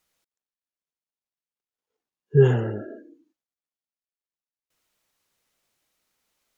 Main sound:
sigh